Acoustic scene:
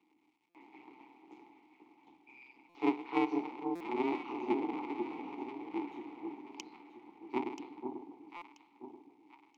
elevator